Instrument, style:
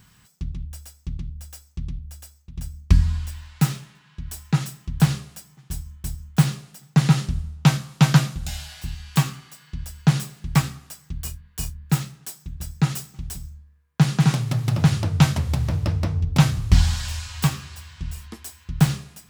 drum kit, rock